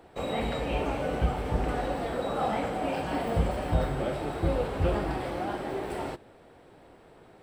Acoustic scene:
subway station